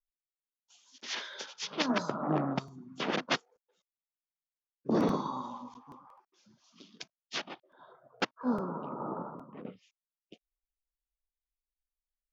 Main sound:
sigh